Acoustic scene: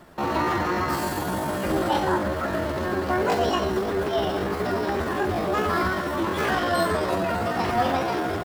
cafe